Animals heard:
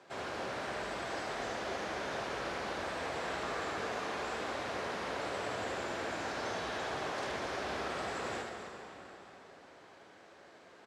Black-capped Chickadee